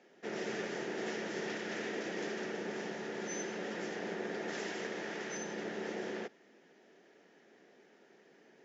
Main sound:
fan